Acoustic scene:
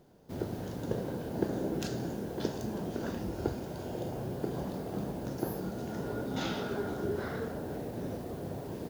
residential area